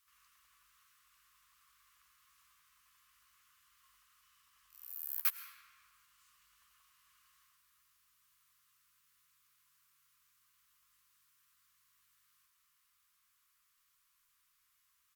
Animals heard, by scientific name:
Poecilimon nobilis